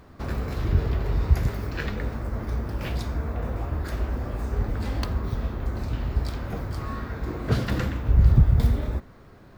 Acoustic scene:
residential area